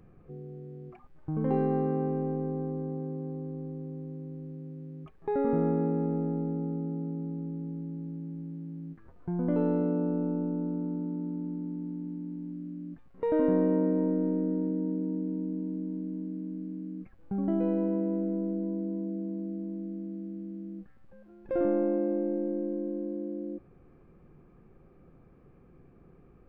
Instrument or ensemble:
electric guitar